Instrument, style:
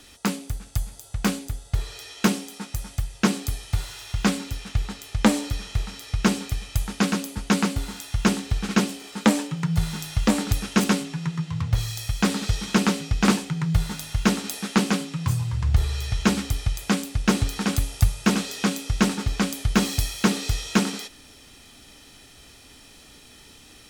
drum kit, rock